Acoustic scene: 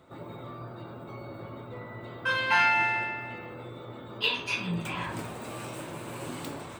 elevator